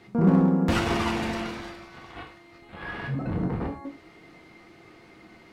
Casio CA110 circuit bent and fed into mic input on Mac. Trimmed with Audacity. No effects.